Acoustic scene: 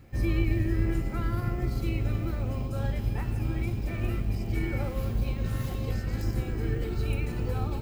car